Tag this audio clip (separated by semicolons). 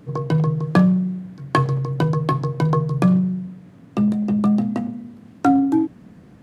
asian; drum; h4; japan; percussion; ranad; sample; tokyo; xylophone; zoom